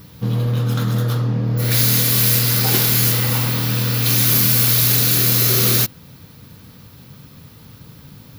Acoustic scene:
restroom